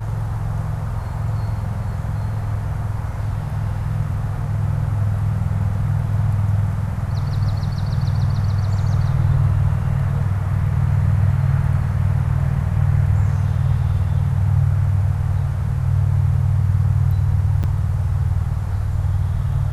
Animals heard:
Swamp Sparrow